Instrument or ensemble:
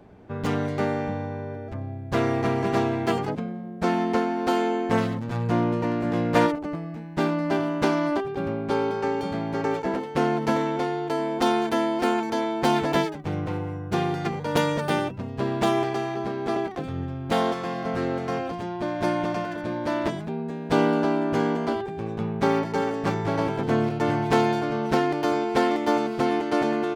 acoustic guitar